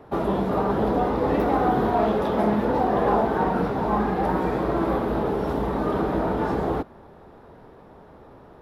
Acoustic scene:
crowded indoor